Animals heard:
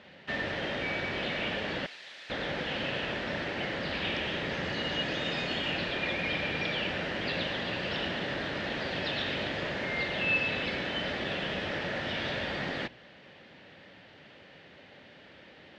American Goldfinch, Blackburnian Warbler, Hermit Thrush, Red-eyed Vireo, Tufted Titmouse